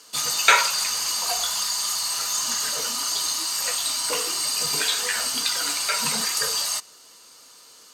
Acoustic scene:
restroom